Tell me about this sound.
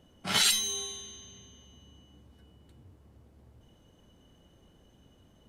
Sword Slice 17
Seventeenth recording of sword in large enclosed space slicing through body or against another metal weapon.
slice, sword-slash, slash, sword, movie, foley